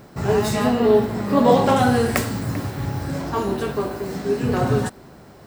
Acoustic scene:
cafe